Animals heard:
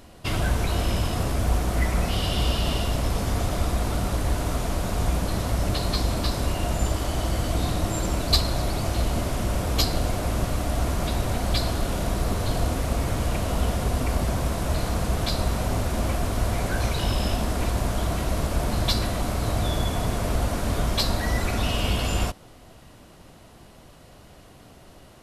Red-winged Blackbird